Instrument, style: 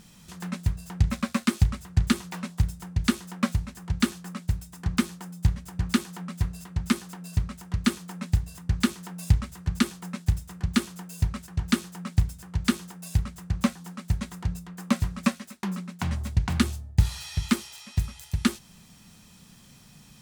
drum kit, rock